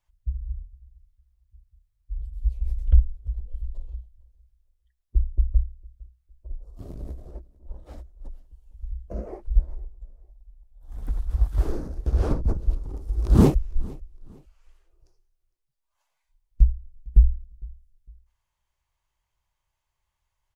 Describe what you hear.
Microphone foley - bumps, thumbs, touching cables, unplugging XLR, windscreen
Foley sounds. Neumann TLM 103 microphone being adjusted, its cables bumped, tapping on the windscreen, removing the windscreen, tapping on the microphone, tapping on the pop filter, putting windscreen on, turning microphone, the XLR cable being unplugged and then plugged back in.
Good sounds for stand up comedy, concert scenes, karaoke, general microphone maintenance.